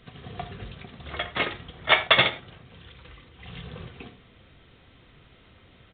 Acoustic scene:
kitchen